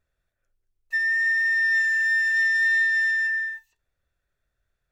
Piccolo - A6 - bad-dynamics
Part of the Good-sounds dataset of monophonic instrumental sounds.
instrument::piccolo
note::A
octave::6
midi note::81
good-sounds-id::8553
Intentionally played as an example of bad-dynamics
A6, good-sounds, multisample, neumann-U87, piccolo